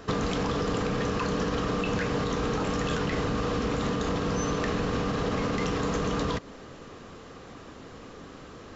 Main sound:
pump